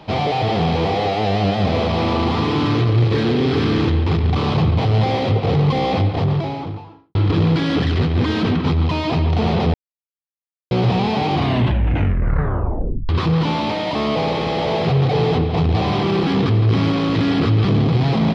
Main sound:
guitar